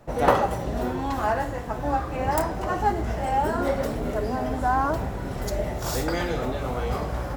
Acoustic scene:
restaurant